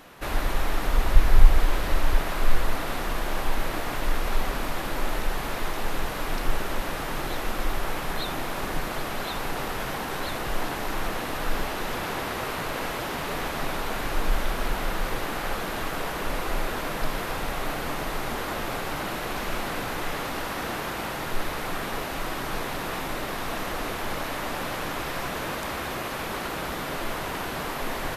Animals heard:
Gray-crowned Rosy-Finch